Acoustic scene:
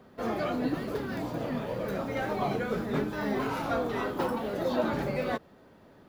restaurant